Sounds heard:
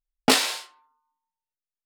snare drum, drum, percussion, musical instrument, music